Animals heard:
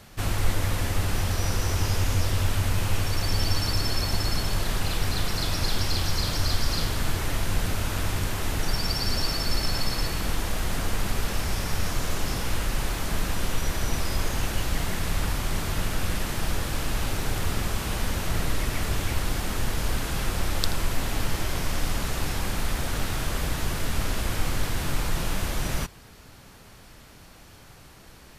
Black-throated Green Warbler, Dark-eyed Junco, Northern Parula, Ovenbird